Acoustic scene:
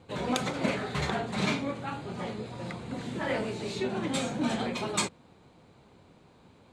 restaurant